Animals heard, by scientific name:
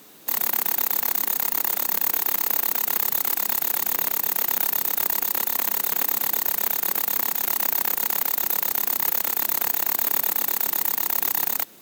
Anelytra tristellata